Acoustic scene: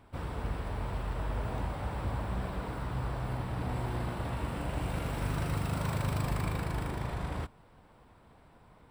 street